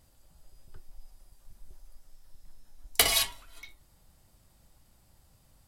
Sauna hiss / löyly
Water being thrown on the stones of an electric sauna stove.